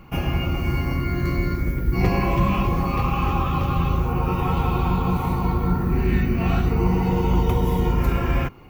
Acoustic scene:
car